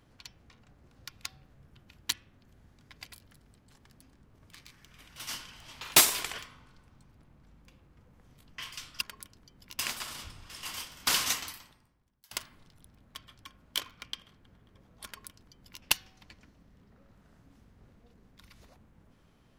taking and parking a shopping cart
Outside a mall at night.
Recorded with Zoom H2. Edited with Audacity.
metal, iron, buy, clash, shopping, store, parking, trolley